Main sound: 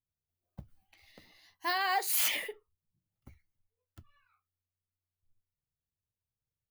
sneeze